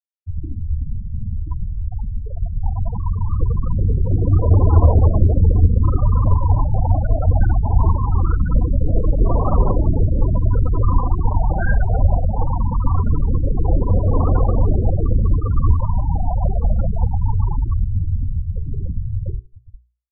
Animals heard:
Dusky Flycatcher, Fox Sparrow, Mountain Chickadee, Mountain Quail, Western Tanager